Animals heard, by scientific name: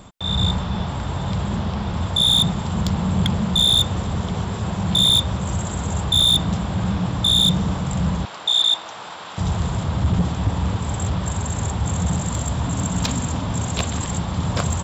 Oecanthus pellucens